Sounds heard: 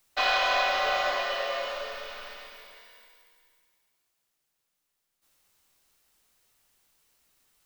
hi-hat, cymbal, percussion, musical instrument, music